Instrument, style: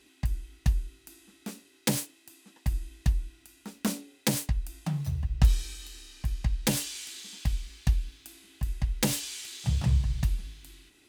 drum kit, rock